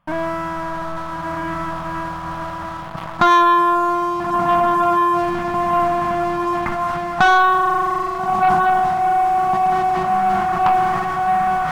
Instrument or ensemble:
electric guitar